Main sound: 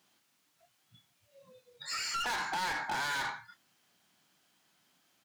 laughter